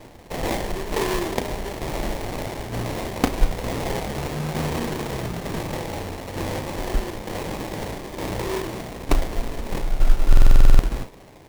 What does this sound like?
I heard some birds making a ruckus in a small plaza in the raval zone of Barcelona and stopped to make a recording. You can hear cars and motorbikes passing, people talking, an electric saw or something, birds chirping and pigeons flapping their wings. Mono, I'll upload the stereo version eventually.
ambience, ambient, barcelona, birds, cars, field, life, minidisc, mz-r50, passing, recording, street